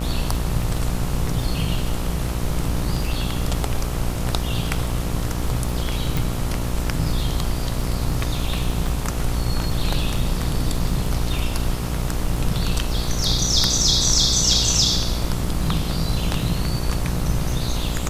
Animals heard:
Black-capped Chickadee, Blackburnian Warbler, Eastern Wood pewee, Ovenbird, Red-eyed Vireo